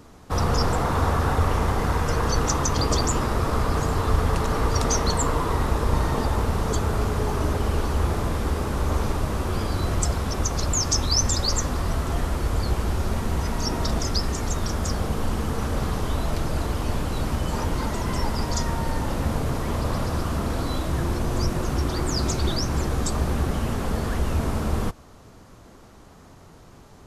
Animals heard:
Rufous-capped Warbler